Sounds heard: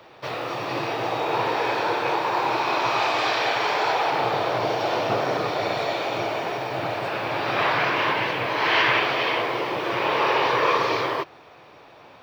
aircraft, vehicle